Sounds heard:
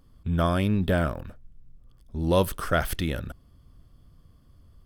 male speech and man speaking, speech, human voice